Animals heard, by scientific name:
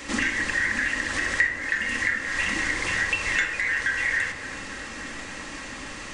Boana bischoffi, Leptodactylus latrans, Sphaenorhynchus surdus